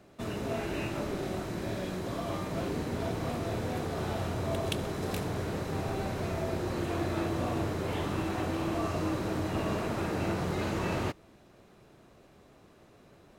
Shabbat prayer Rosh HaAyin
pray, children, religion